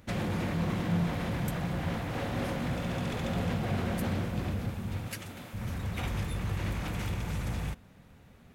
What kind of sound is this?
Lumiaura, kuorma-auto, ajoa / A truck with snowplough, driving inside, plough rattling
Tietä aurataan, ajoa autossa, aura kolisee. Kuorma-auto Sisu.
Paikka/Place: Suomi / Finland / Vihti
Aika/Date: 18.03.1976
Finnish-Broadcasting-Company, Winter, Soundfx, Vehicle, Finland, Kunnostus, Yle, Suomi, Yleisradio, Snow, Lumi, Kulkuneuvo, Talvi, Tehosteet, Field-Recording, Repair